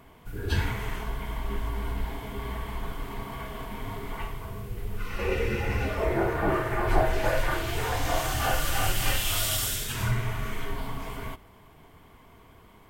Japanese toilet1
Japan, Japanese, bathroom, electric, flush, flushing, toilet, toilet-flush, water, wc